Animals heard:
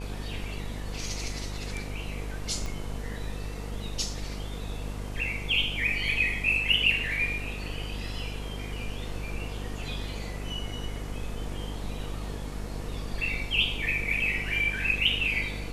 Apapane, Hawaii Amakihi, Red-billed Leiothrix